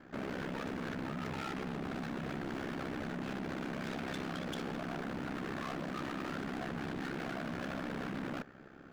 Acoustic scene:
residential area